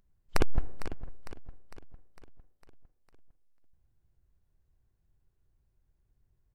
Distant Gunshot 2 (Mono)
A distant gunshot SFX created by heavily, heavily editing me thwacking my microphone, in Audacity.
Distant, Firefight, Gunfire